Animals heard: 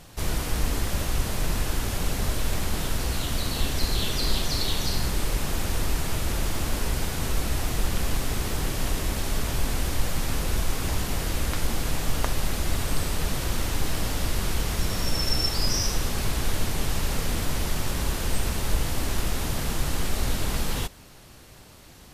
Black-throated Green Warbler, Ovenbird